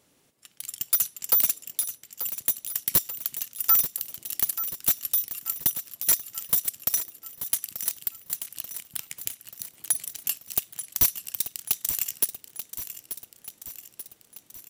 Metal BeltBuckle Jingle 001
Foley effect for a small metal belt being jingled.
belt, clink, jangle, metal